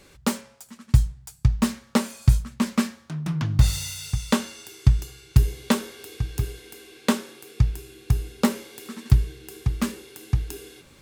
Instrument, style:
drum kit, rock